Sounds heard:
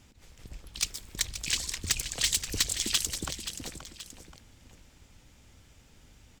run